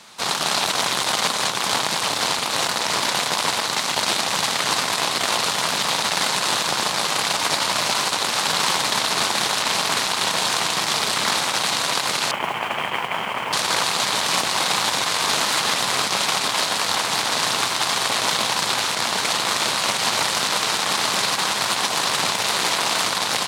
Trapped in the tent during some inclement weather. Lots of changes in rain intensity / drop size.
water, rain, weather, camping, storm